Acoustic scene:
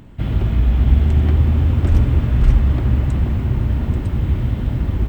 car